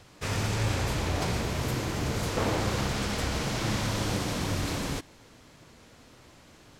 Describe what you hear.
traffic heavy under Brooklyn bridge
heavy, bridge, Brooklyn, traffic, under